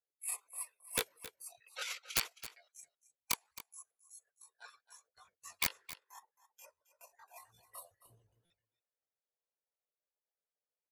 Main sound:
sniff